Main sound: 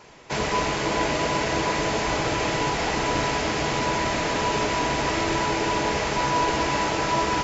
fan